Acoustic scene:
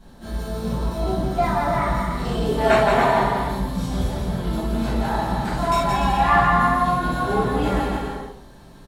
restaurant